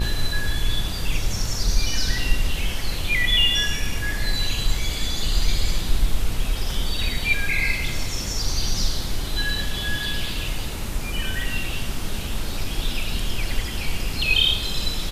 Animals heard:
Black-and-white Warbler, Black-capped Chickadee, Blue Jay, Chestnut-sided Warbler, Pine Warbler, Red-eyed Vireo, Wood Thrush